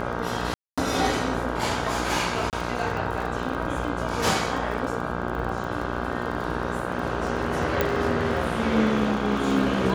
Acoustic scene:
cafe